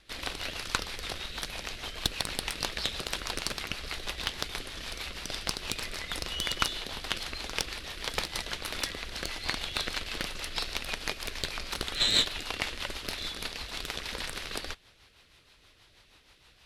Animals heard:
Iiwi, Omao